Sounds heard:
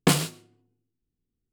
snare drum, drum, percussion, musical instrument, music